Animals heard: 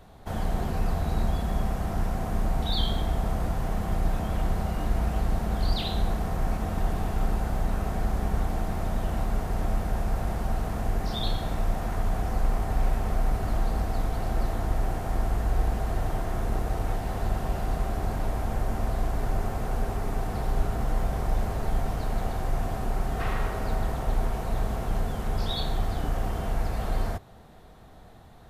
American Goldfinch, Blue-headed Vireo, Common Yellowthroat, Purple Finch